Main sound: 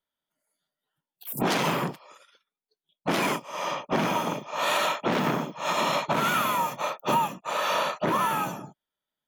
throat clearing